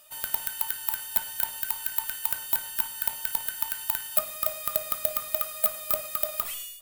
Highpassed saw wave with blips. Made on an Alesis Micron.
alesis, blips, micron, synthesizer